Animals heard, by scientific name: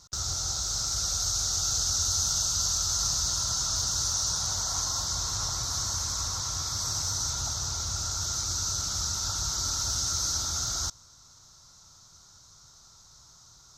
Magicicada septendecim